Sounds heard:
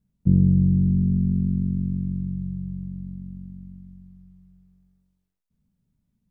bass guitar, guitar, plucked string instrument, musical instrument, music